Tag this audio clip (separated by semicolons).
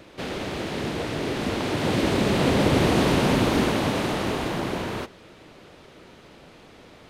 3d; beach; waves; headphones; field-recording; relaxing; sea; binaural; binaural-nature-recording; binaural-imaging; dummy-head